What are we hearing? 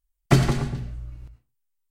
The sound of a metal ladder hitting a wood plank. It can also be described sound as a metal or wooden door closing. There is some reverb and equalization added.
Recorded with a simple Coolerstorm Ceres 500 microphone.